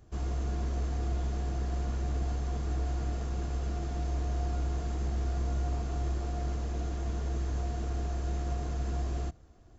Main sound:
fan